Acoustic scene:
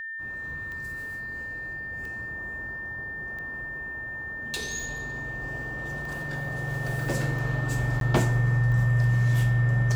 elevator